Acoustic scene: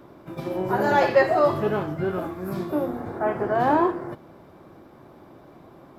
crowded indoor